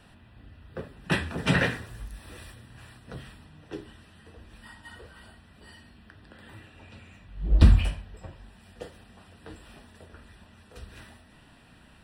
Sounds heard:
cutlery dishes, door open close, footsteps